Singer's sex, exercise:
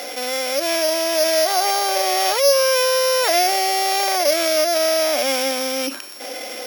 female, arpeggios